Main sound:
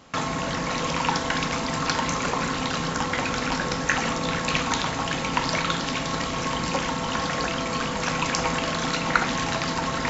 pump